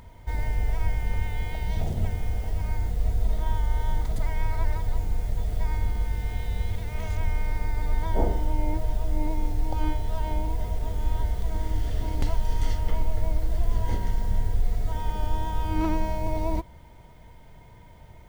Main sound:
mosquito